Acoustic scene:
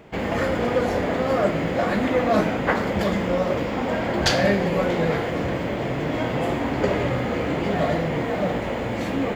cafe